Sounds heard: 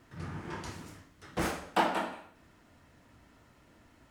drawer open or close, domestic sounds and home sounds